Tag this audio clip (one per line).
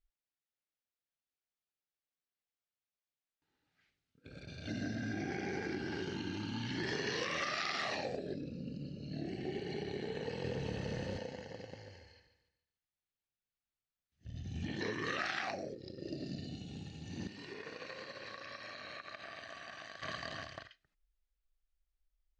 horror
monster
growl
roar
zombie
creature